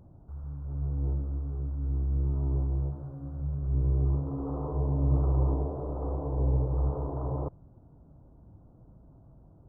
Result of using effects on a gong sample.